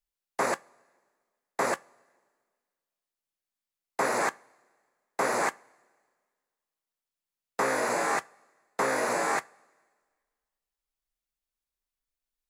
This is meant to be radio. And no, the channels aren’t real. I made the sounds between skips too.
90s, noise, radio, static, TV, vintage